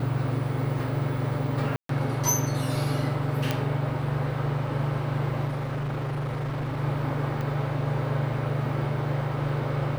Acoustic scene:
elevator